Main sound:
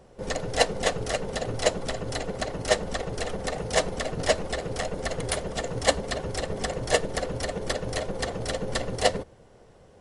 sewing machine